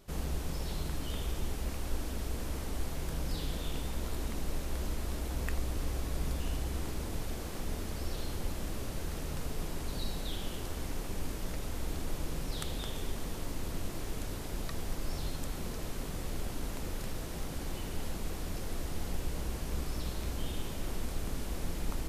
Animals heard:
Blue-headed Vireo